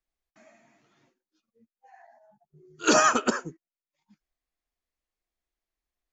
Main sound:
cough